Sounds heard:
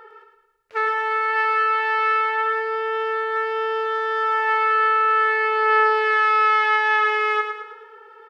trumpet, brass instrument, musical instrument, music